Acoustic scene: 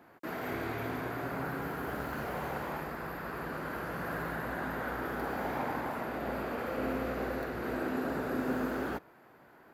street